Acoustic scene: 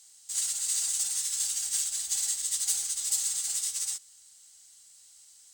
kitchen